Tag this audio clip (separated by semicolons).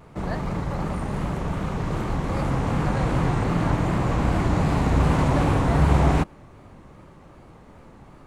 4-channel; Bergen; Soundfield; SPS200; traffic; surround; crowd; field-recording